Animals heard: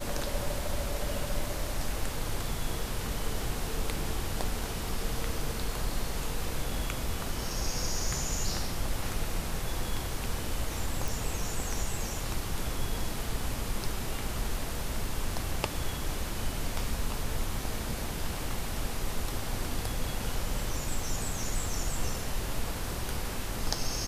Black-and-white Warbler, Black-capped Chickadee, Black-throated Green Warbler, Northern Parula, Pileated Woodpecker